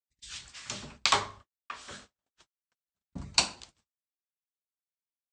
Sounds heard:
door open close, footsteps, light switch